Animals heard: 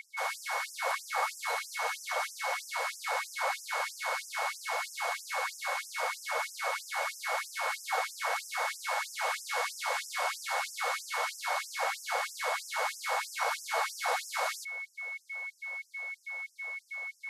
Song Sparrow